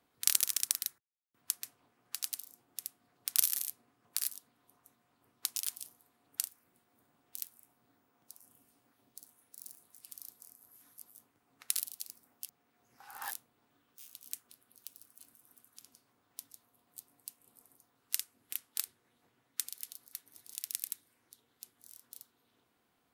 CRT Screen Static Sparks
Me rubbing my hand on a medium-sized, powered-on CRT television, producing static-electricity sparks.
Noise-reduced. Trimmed to remove dead air and unusable audio. Notch filtered at 15660Hz to remove the CRT whine, then high-pass filtered (48dB) at 100Hz to remove handling noise (additional HPF'ing may be possible, depending on which part you end up using).
Recorded with handheld ZOOM H1 several inches/centimeters away from the screen.
electric, electrical, electricity, quiet, small, spark, sparks